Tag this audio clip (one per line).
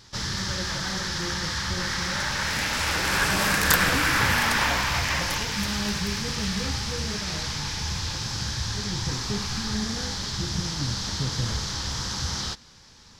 bicycle
nature
human
field-recording
announcer
cicadas